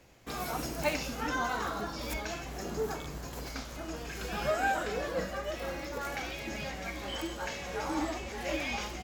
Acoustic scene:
crowded indoor